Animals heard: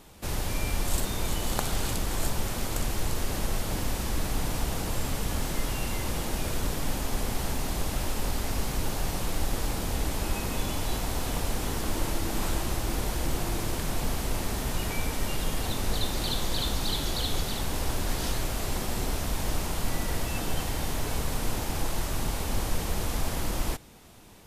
Golden-crowned Kinglet, Hermit Thrush, Ovenbird